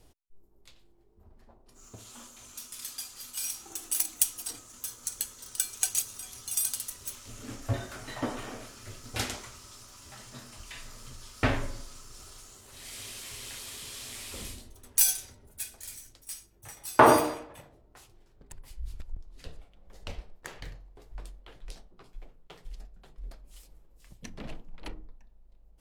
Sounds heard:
cutlery dishes, footsteps, running water, window open close